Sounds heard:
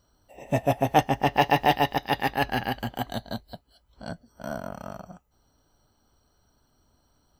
laughter, human voice